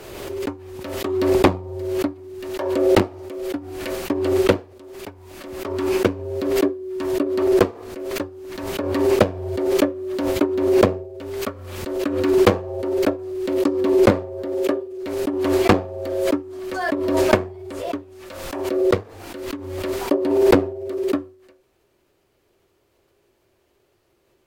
Drums percussions
Drums recorded with a Zoomrecorder.